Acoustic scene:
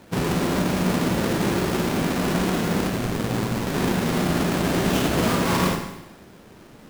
subway station